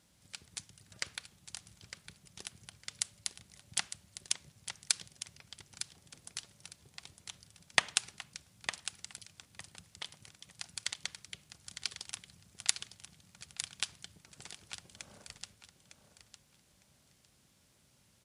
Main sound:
fire